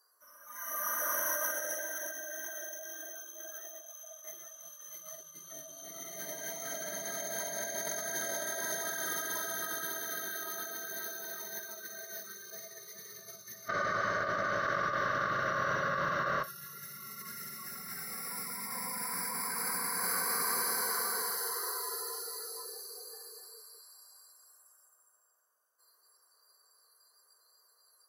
Chitter ambiance5
While working on the Creature in da cave sound effects, I somehow came up with this. At fist I thought it wouldn't turn out so well, but when I herd it, I said to myself THIS IS AWESOME!!! And then I new I had created something wonderful. This sample is PERFECT for tense moments in haunted houses, and sneaking around in alien ship corriders. Enjoy!!
ambiance, chitter, creepy, drama, horror, shiver, spine, spine-tingling, tense, tingling